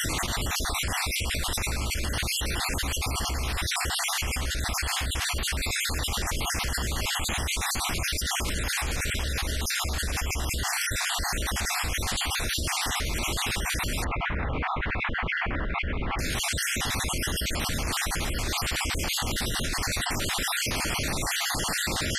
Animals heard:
Red-eyed Vireo